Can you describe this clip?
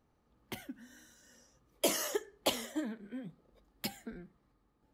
coughing on coffee
Right before recording a long, spooky exhale into my coffee cup, a little bit of coffee went down the wrong tube... but I'm okay :)
coughing, hack, hacking